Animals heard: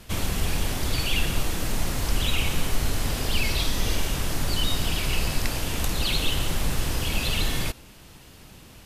Black-throated Blue Warbler, Eastern Wood pewee, Pine Warbler, Red-eyed Vireo, Wood Thrush